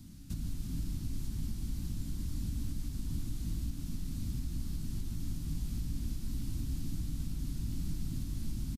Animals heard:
Golden-crowned Kinglet